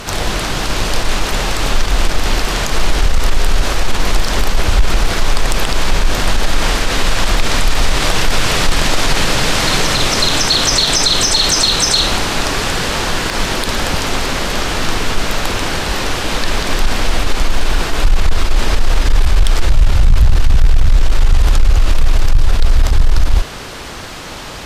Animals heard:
Ovenbird